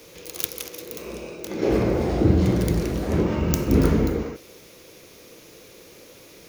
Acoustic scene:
elevator